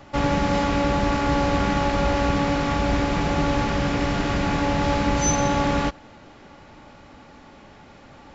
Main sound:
fan